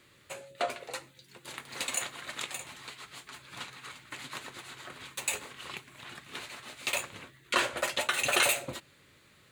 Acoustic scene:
kitchen